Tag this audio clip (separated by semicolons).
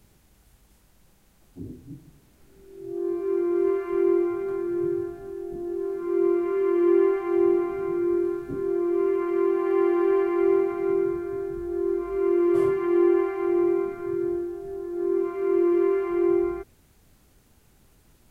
wave; ambience; meditation; pump